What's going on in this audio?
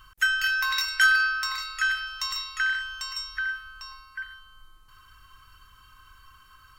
Door bell
opening, ringing, closing, doors